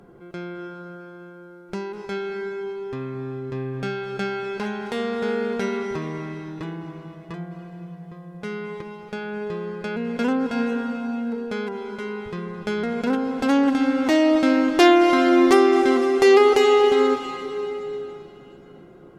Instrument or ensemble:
acoustic guitar